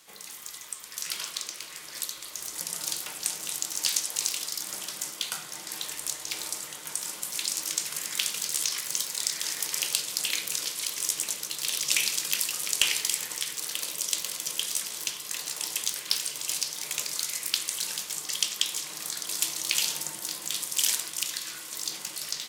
In the shower recorded on DAT (Tascam DAP-1) with a Sennheiser ME66 by G de Courtivron.
bathroom, field, recording, shower